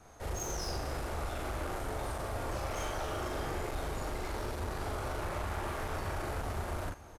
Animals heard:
Red-winged Blackbird, Song Sparrow